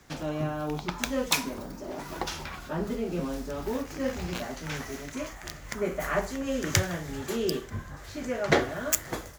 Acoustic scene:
crowded indoor